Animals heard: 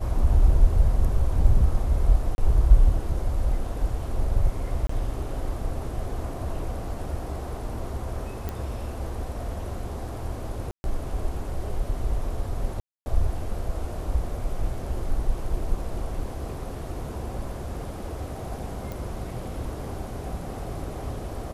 Red-winged Blackbird